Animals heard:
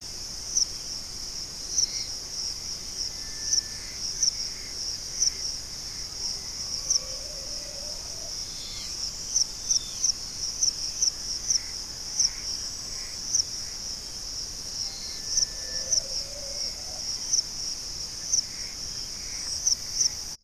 Amazonian Motmot, Black-capped Becard, Black-faced Antthrush, Gray Antbird, Hauxwell's Thrush, Plumbeous Pigeon, Purple-throated Fruitcrow, Screaming Piha, Yellow-margined Flycatcher, unidentified bird